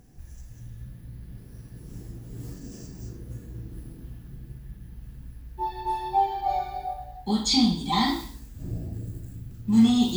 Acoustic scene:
elevator